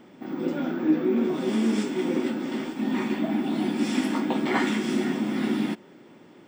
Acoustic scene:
park